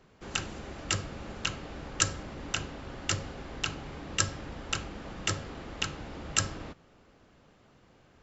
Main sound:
valve